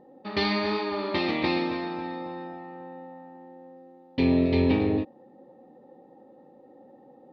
Guitar Solo P101
Processed sequence of lead-guitar in the F-key at 110bpm